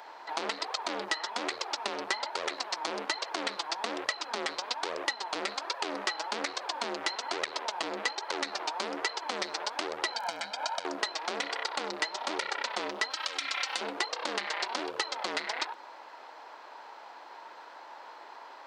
Zero Loop 6 - 120bpm
Distorted, Loop, Percussion, Zero